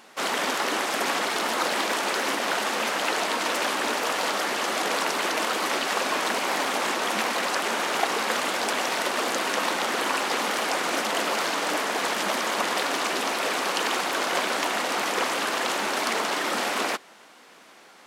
Creek in Glacier Park, Montana, USA
nature, field-recording, water